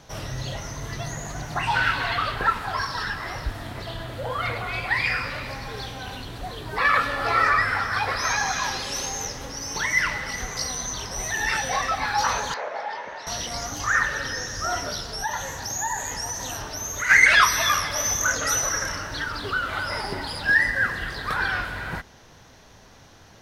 Smalltown Playground Summer Afternoon
This is the first recording I made with my Zoom H1 (probably will be making more soon). I made it from my balcony, late afternoon - there is a large playground surrounded with 4 four-storied blocks, so there's a great echo. The birds are very noisy at this time of day here and kids as well. There are also some distinct parents talking in the background. Recorded in small town in Poland.
screaming, playground